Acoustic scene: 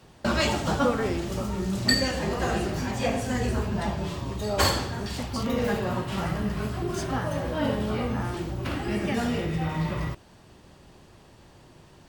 restaurant